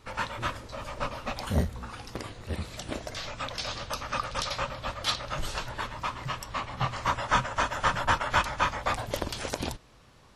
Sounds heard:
dog, domestic animals and pets, animal